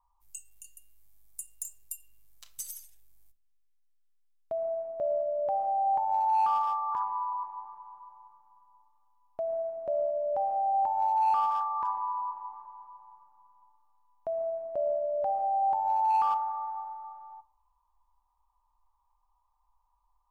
TAI cep melodi 000
This is a melody for my mobile. I want my cellphone rings but not disturbs anyone. If I don't hear the tea spoon noise, the break time bell of the facility rings.
bell, spoon, mobile, alarm, non-disturbing, melody, reverb, tea, phone